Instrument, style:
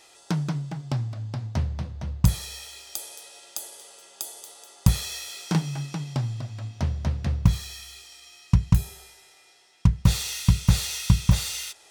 drum kit, rock